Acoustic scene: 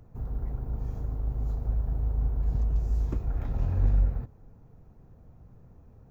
car